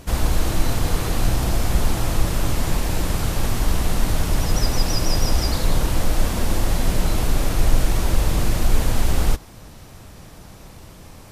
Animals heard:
Yellow-rumped Warbler